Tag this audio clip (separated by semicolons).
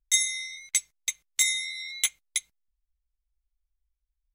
bhajan; cymbals; ethnic; india; karatalas; kirtan; world